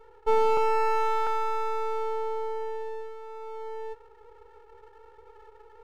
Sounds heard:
acoustic guitar, guitar, plucked string instrument, musical instrument, music